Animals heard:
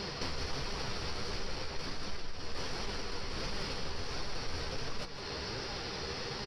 Cedar Waxwing